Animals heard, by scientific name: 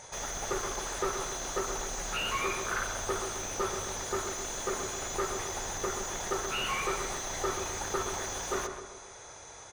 Boana albomarginata, Boana faber, Phyllomedusa distincta